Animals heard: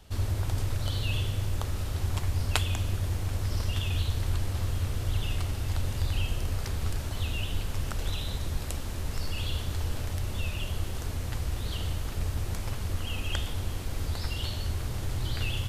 Red-eyed Vireo